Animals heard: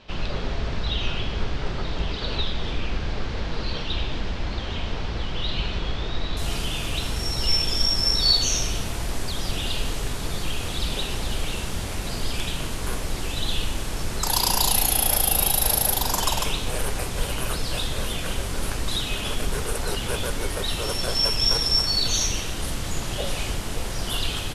Black-throated Green Warbler, Eastern Wood pewee, Red Squirrel, Red-eyed Vireo